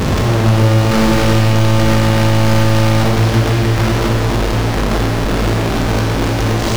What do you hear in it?
Ship Horn Distant
This is a sound I made in Audacity. I just used a Sawtooth tone and just changed the pitches at the beginning and end. Added some reverb and bass.
sea, ship, horn